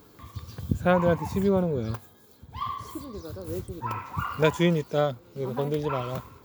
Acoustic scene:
residential area